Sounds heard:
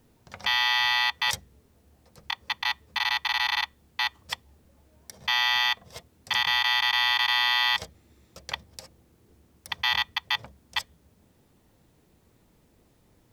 alarm